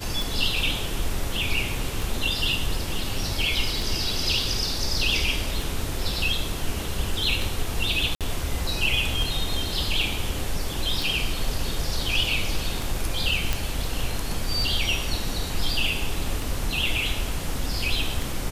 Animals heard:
Eastern Wood pewee, Hermit Thrush, Ovenbird, Red-eyed Vireo